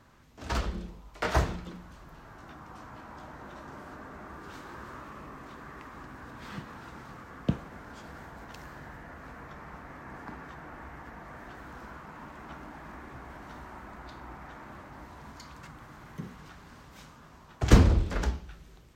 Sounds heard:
window open close